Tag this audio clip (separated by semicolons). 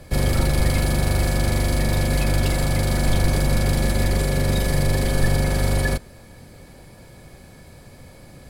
fridge; cold; refrigerator; old